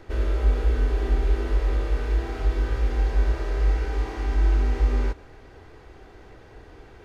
Dark evolving drone with sound of machines.